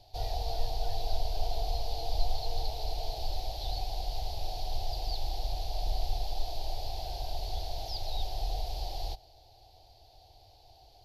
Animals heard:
Erckel's Francolin, Eurasian Skylark, Hawaii Amakihi